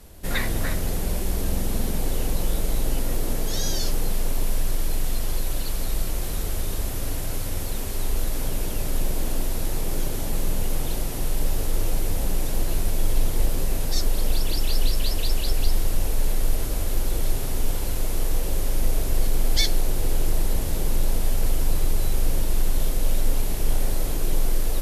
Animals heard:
Erckel's Francolin, Hawaii Amakihi